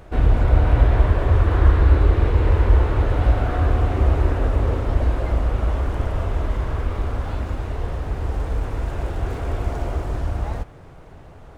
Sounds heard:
aircraft, vehicle